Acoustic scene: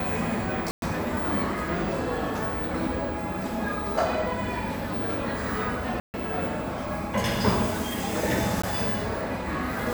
cafe